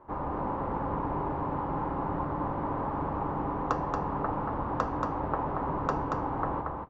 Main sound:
valve